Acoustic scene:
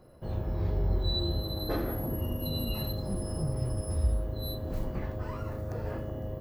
bus